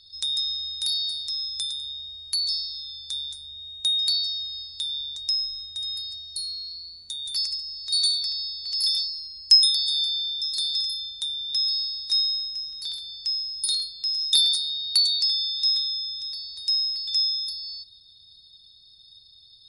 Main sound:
bell